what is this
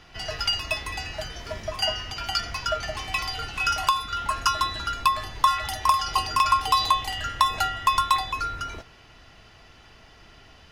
Cowbells, Herd of Cows, Austrian Alps
Recording of a herd of cows with cowbells in the austrian alps.
Recorded in binaural technique while walking through the herd.
This results in different acoustic perspectives: far - near - far.
"Moo" at 4m22s.
Slightly sound of a creek in the background.
alps, animal, countryside, cow, cowbell, cows, farmland, field-recording, grazing, pasture, rural